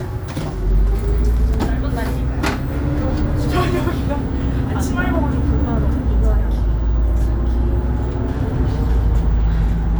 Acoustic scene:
bus